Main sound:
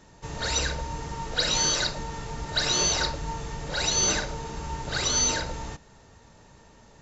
slide rail